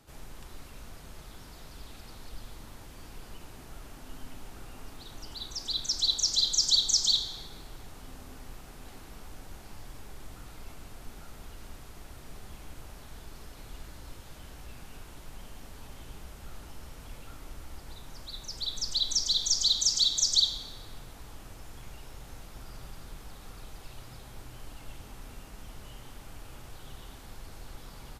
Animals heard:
American Crow, American Goldfinch, American Robin, Common Yellowthroat, Ovenbird